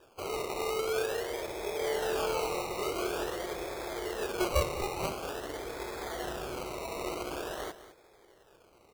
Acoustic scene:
crowded indoor